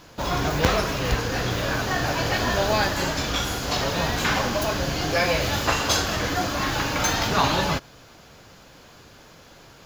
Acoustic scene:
crowded indoor